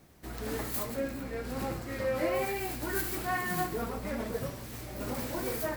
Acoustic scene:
crowded indoor